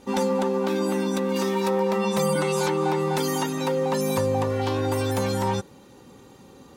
Very far east sounding synth made in ableton.